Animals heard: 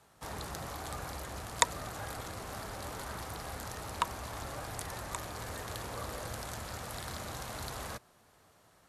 Canada Goose